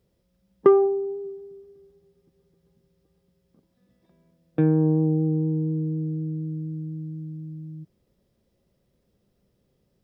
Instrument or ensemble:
electric guitar